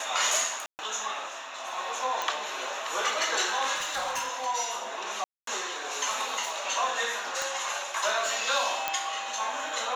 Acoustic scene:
restaurant